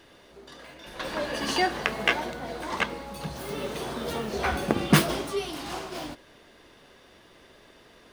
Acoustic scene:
restaurant